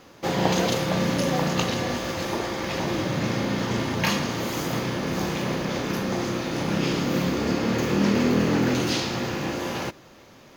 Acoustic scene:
residential area